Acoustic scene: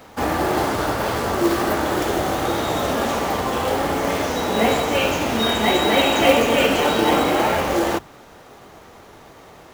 subway station